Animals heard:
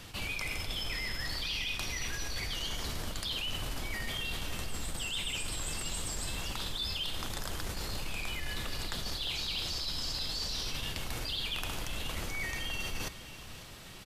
Black-and-white Warbler, Black-throated Green Warbler, Dark-eyed Junco, Ovenbird, Red-breasted Nuthatch, Red-eyed Vireo, Rose-breasted Grosbeak, Wood Thrush